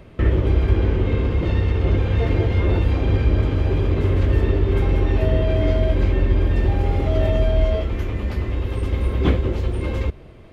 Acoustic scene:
bus